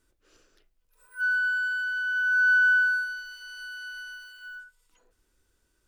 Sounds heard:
wind instrument and woodwind instrument, musical instrument, music